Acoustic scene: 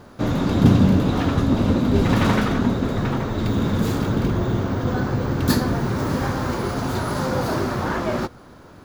bus